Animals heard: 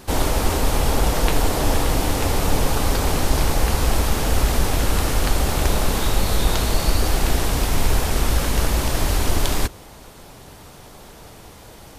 Black-throated Blue Warbler